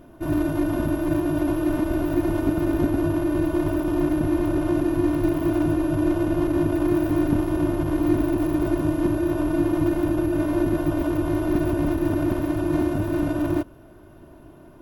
rising-tension-glitchy
Glitchy tension atmosphere.
scary, glitch, tension, unsettling, suspense, drama